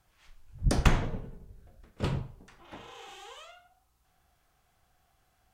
Door Open and Close 4
Door opening and closing, 3 mics: 3000B, SM57, SM58
door, slam